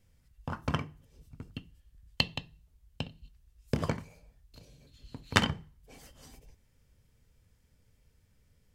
handling furniture
Furniture being handled in apartment. Recorded with mixpre6 and Sennheiser mkh416p48.